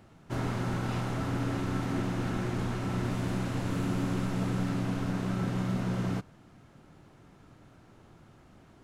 metro 04 - in the train, a seller
seller, in the train, air, subway ambient
ambiance, CDMX, city, field-recording, spanish, subway, train